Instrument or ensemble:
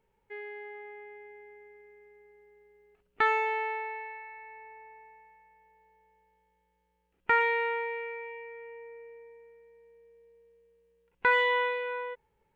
electric guitar